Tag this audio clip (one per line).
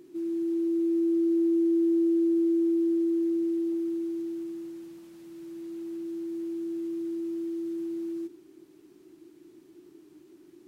crystal
healing